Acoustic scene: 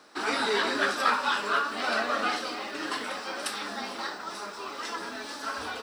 restaurant